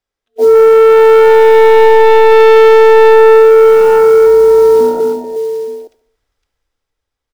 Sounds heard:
wind instrument and woodwind instrument, musical instrument, music